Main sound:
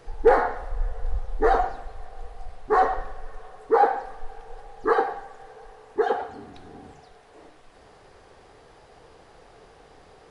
dog bark